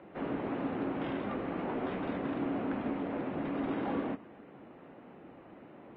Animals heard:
Canada Goose